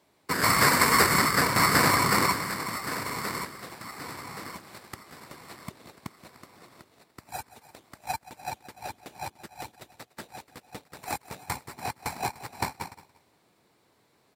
last seq
A remix of the flowerLoop:
A lot of flanger and phaser.Then I send the sound to a heavy distortion and a long delay.
atmospheric, effects, dark, fx, texture